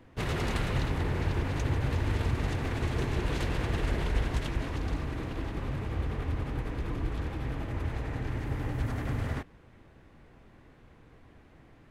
Morphagene Carwash Reel
Every carwash is a little noise show!
This recording was made with a Zoom H6 (Mid-Side capsule installed) and captures the sounds of an automated carwash in action. Jets of water, rotating brushes and blasts of hot air are all included in this Morphagene-formatted Reel.
Have fun, and happy patching!
carwash, field-recording, Morphagene